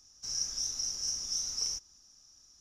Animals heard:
Buff-throated Woodcreeper, Fasciated Antshrike, Piratic Flycatcher